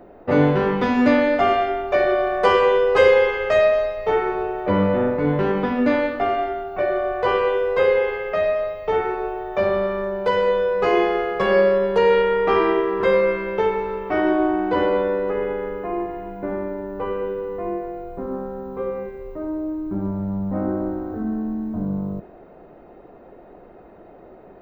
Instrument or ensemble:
solo piano